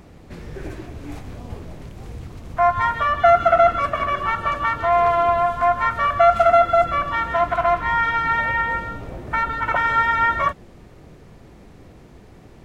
paddock sounds
This is the sound of people discussing the horses warming up in the paddock at Arapahoe Park in Colorado. It is fairly quiet but you can hear "rider's up" near the end.
horse-racing, horse-race, crowd, race, racing, track, horse